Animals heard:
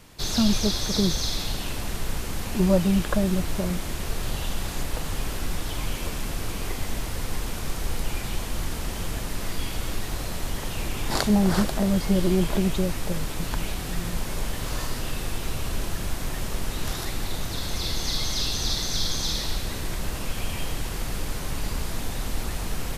Ovenbird, Red-eyed Vireo